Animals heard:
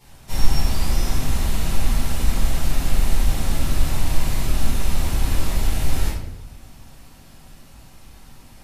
Black-throated Green Warbler